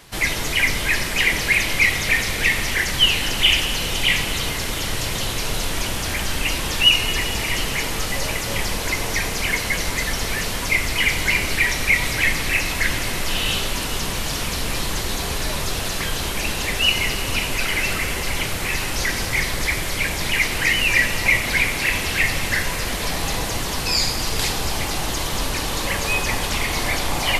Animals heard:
Yellow-whiskered Greenbul